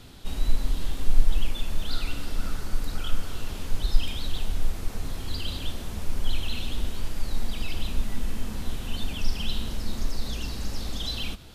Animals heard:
American Crow, Eastern Wood pewee, Hermit Thrush, Ovenbird, Red-eyed Vireo